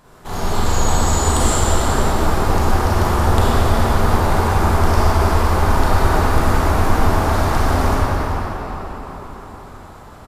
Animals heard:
Blackburnian Warbler, Ovenbird